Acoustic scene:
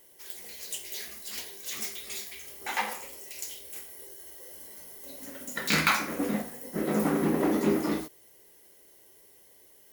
restroom